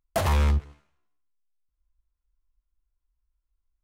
a Kick I made like a year ago. It has been used in various tracks by various people.